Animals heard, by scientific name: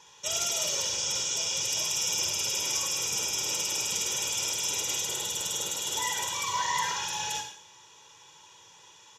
Tettigettalna argentata